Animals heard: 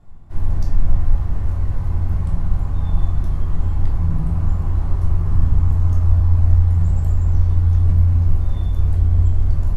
Black-capped Chickadee